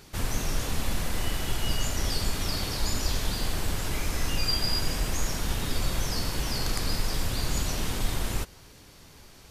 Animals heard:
Black-capped Chickadee, Black-throated Green Warbler, Hermit Thrush, Louisiana Waterthrush, Swainson's Thrush